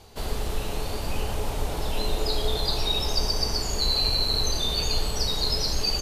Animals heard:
Eastern Wood pewee, Red-eyed Vireo, Winter Wren